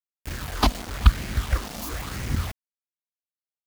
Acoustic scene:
street